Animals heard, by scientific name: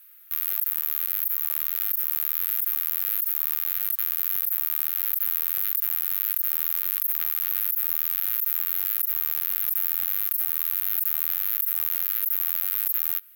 Pycnogaster jugicola